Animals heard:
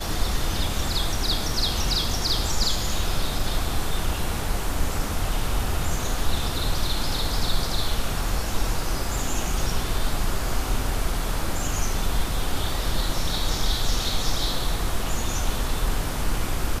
Black-capped Chickadee, Ovenbird